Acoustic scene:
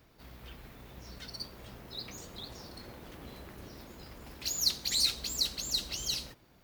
park